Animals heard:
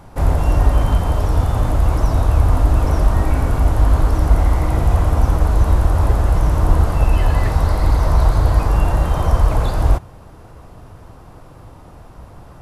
Gray Catbird, Wood Thrush